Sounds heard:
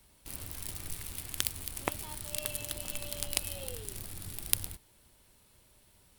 fire, rain, water